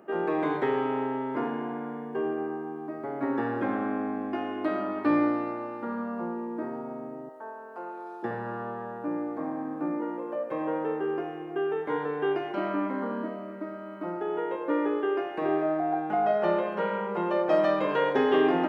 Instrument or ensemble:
solo piano